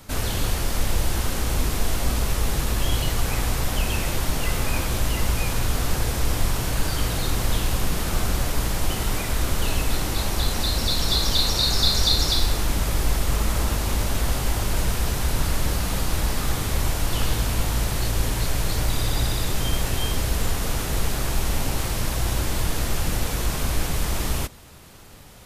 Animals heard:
American Robin, Blue-headed Vireo, Ovenbird, Song Sparrow